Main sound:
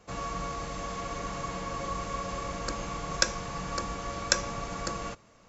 valve